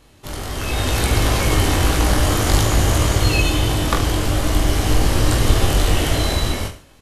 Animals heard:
Black-capped Chickadee, Tufted Titmouse, Wood Thrush